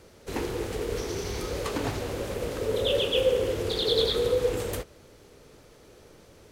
Rain in the Backyard
Same backyard, same equipment (Sony TCD-D8, AT 822 microphone and Prefer preamp) then the "Morning has broken track", this time with rain.